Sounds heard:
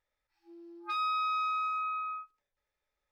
wind instrument and woodwind instrument, musical instrument, music